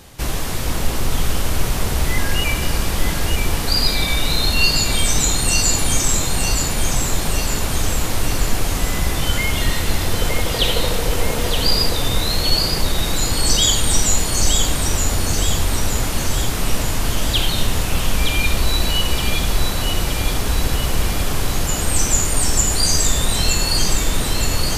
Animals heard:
Blackburnian Warbler, Blue-headed Vireo, Eastern Wood pewee, Hermit Thrush, Pileated Woodpecker, Scarlet Tanager, Wood Thrush